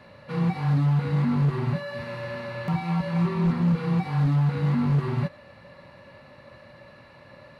sound one
Short loop from a .99 keyboard I found at the thrift store.